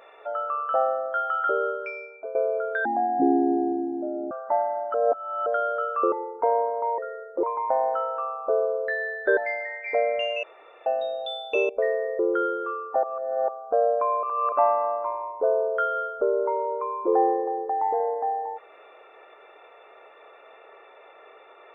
s chimes random
Chime sounds by my Casio synth. Random chords & melody.
Tempo isn’t accurate.
chords, loop, bells, chime, random, ding, melody, chimes